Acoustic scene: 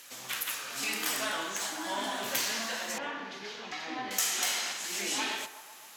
crowded indoor